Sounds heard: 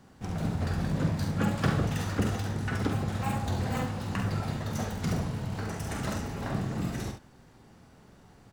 sliding door, door, domestic sounds and home sounds